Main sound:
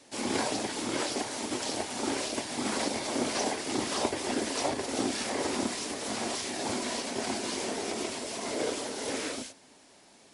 power drill